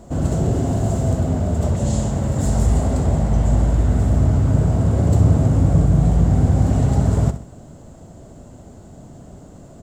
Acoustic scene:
bus